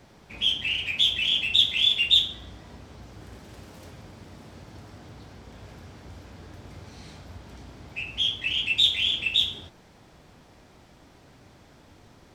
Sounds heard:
bird, wild animals, animal